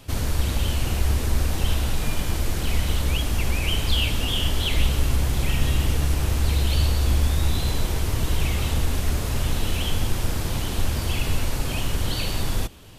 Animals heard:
Eastern Wood pewee, Red-eyed Vireo, Scarlet Tanager, Wood Thrush